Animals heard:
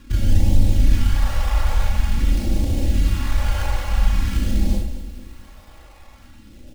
Eastern Wood-Pewee